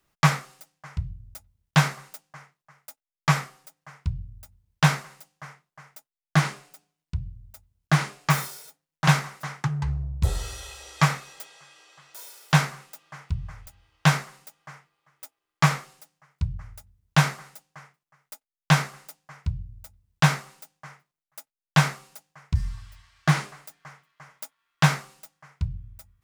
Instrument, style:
drum kit, country